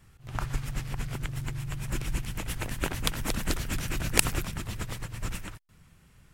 Erasing pencil writing on paper with the eraser on the end of a pencil